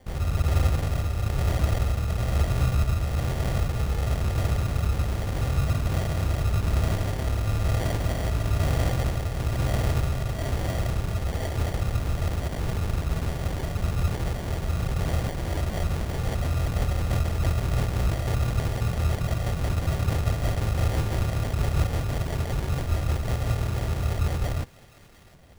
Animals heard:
Northern Flicker, Wood Thrush, unidentified bird